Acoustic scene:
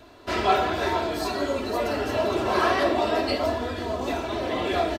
crowded indoor